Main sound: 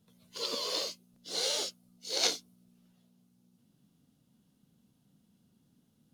sniff